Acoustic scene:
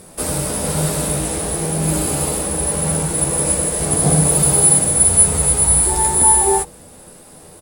elevator